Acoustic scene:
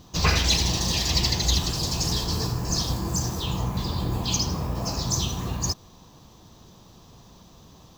residential area